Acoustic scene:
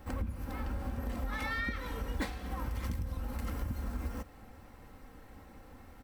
park